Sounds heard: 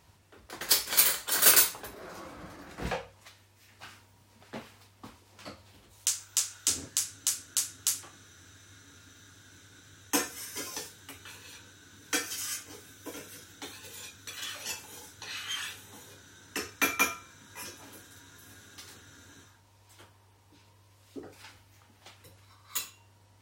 cutlery dishes, footsteps, wardrobe drawer open close